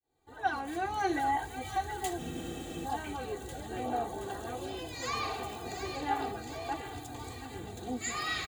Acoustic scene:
residential area